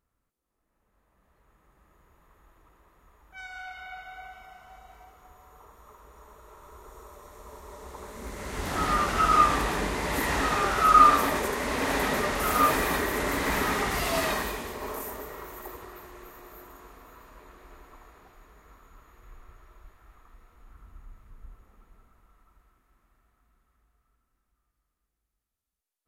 Super city express train "Pendolino"
mikro 2xRODE MT-5, XY stereo, M-Audiou card-recorder